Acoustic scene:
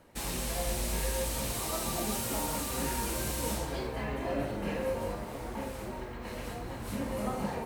cafe